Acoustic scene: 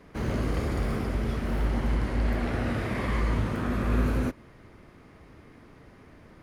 street